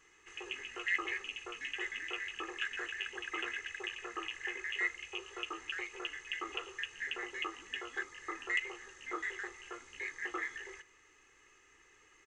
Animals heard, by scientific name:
Boana bischoffi, Boana faber, Leptodactylus latrans, Sphaenorhynchus surdus